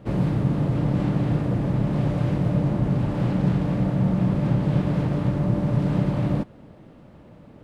Ferry Boat Ventilation
Ventilation engine of a ferry boat
boat, diesel, ferry, Ferry-boat, rumble, ship, ventilation